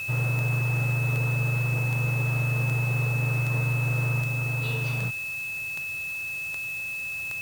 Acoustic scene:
elevator